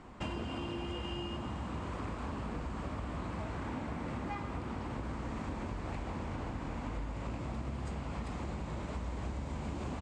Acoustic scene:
street